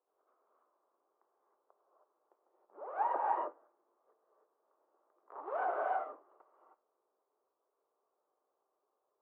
I recorded using a Zoom H6 with an XY mic and foam screen and tripod. I recorded various zip sounds at a slow pace and then fast pace in front of the mic. The first zip is from a jacket, the second is a travel bag, and the third is from a pencil case. Recorded for a school project for a SFX library.
down, OWI, up, zips